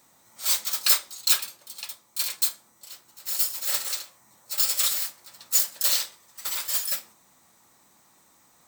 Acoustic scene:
kitchen